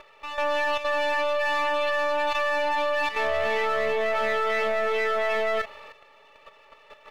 High Drone Short
High synth drone pad recorded from a MicroKorg